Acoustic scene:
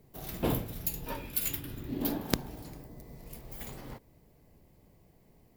elevator